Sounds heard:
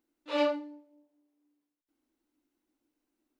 bowed string instrument, musical instrument, music